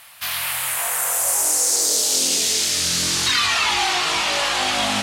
PGG Sync made in Serum